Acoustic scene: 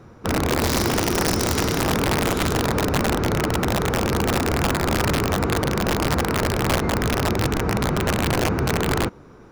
subway